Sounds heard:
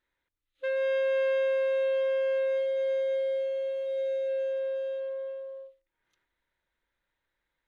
wind instrument and woodwind instrument, musical instrument, music